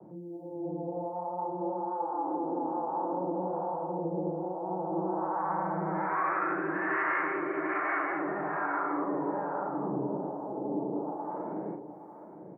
Flying saucer swoops, hovers, zooms away. Like all the files in the
Saucer Sounds sample pack, this is generated by passing a 3-operator FM
synth signal through a cheesy all-pass reverb section and a sweeping formants section, with vibrato and portamento thrown in to complete the horror. Can be looped from 5.002789 to 9.998209 seconds.